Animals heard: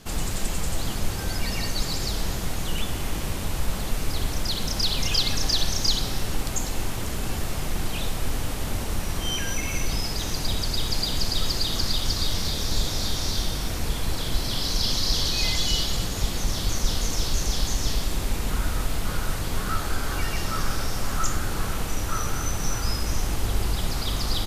American Crow, Black-and-white Warbler, Black-throated Blue Warbler, Black-throated Green Warbler, Chestnut-sided Warbler, Ovenbird, Red-eyed Vireo, Unknown Mammal, Wood Thrush